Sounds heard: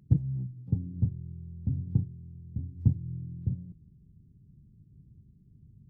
bass guitar, guitar, plucked string instrument, musical instrument, music